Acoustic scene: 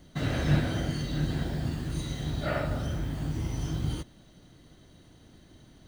street